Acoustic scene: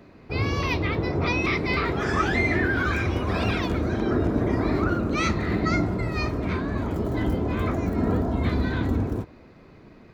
residential area